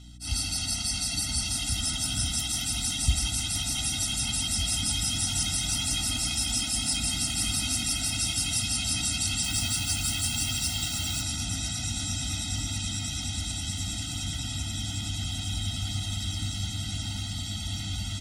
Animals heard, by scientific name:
Cryptotympana facialis